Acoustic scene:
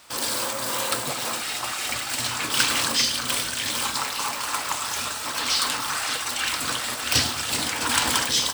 kitchen